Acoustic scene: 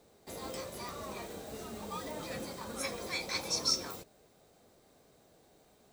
crowded indoor